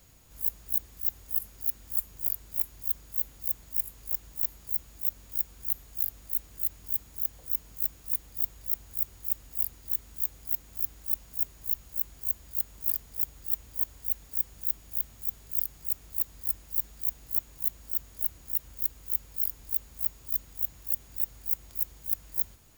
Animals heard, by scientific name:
Metrioptera saussuriana